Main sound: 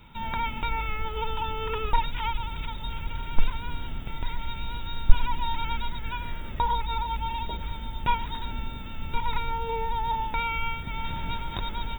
mosquito